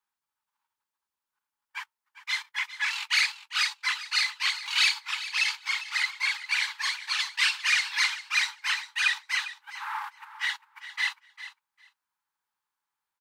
single bird
single, bird, tweet